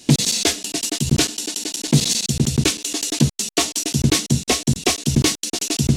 skipping rocks.R
studdering amen loop created in pro tools....
amen, brother, chopped, drum-and-bass, drums, jungle, loop, loops, twisted, winstons